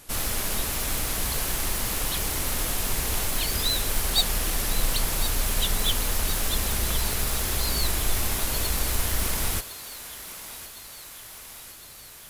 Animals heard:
Hawaii Amakihi